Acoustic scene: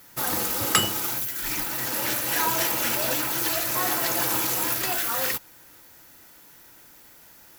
kitchen